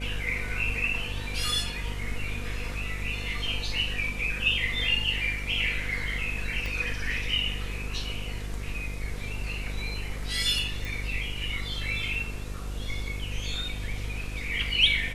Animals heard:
Iiwi, Red-billed Leiothrix, Warbling White-eye